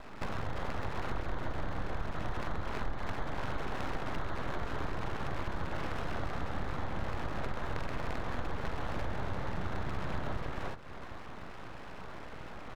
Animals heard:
Blackburnian Warbler, Ovenbird, Red-eyed Vireo